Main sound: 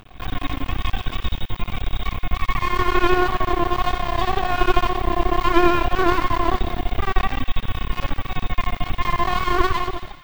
mosquito